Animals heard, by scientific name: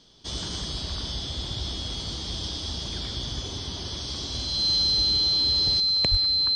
Psaltoda plaga